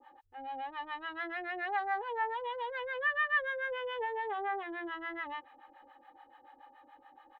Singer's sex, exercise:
female, scales